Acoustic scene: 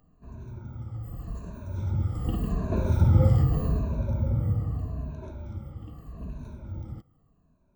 bus